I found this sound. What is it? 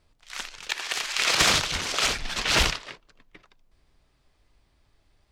A crumpled up piece of paper being flattened back out again.
paper, wastepaper, scrunched, crumpled, ball